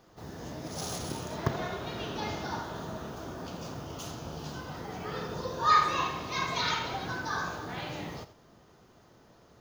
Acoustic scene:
residential area